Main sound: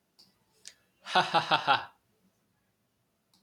laughter